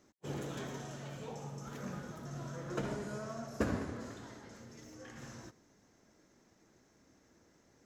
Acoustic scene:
cafe